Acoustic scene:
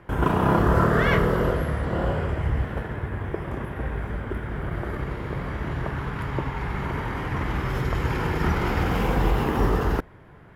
street